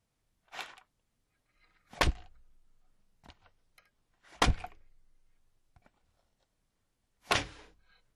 puzzle box with pieces 2
Jigsaw puzzle box full of pieces being dropped onto a table
board-game, box, clunk, drop, jigsaw, puzzle, rattle